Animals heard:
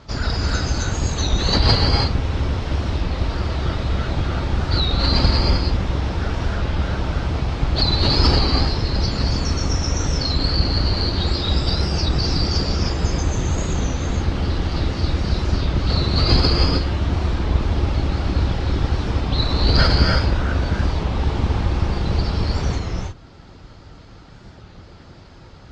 American Crow, Eastern Wood pewee, Ovenbird, Veery, Winter Wren